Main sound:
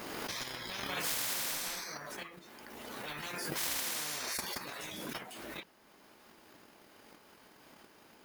sigh